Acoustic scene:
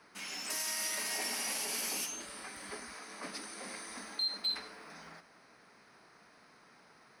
bus